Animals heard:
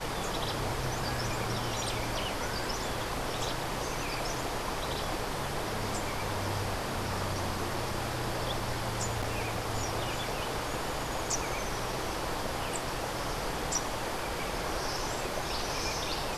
Rufous-breasted Wren